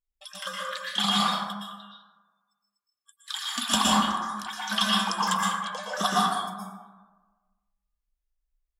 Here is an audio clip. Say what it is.
Water Slosh in Metal Bottle - various
Stainless steel "Swell" water bottle half filled with water and shaken around. Various sounds of the liquid sloshing inside the bottle. Sounds like water inside a metal canteen.
shake, stir, container, splash, slosh, foley, liquid, water, jug, steel, canteen, bottle, metal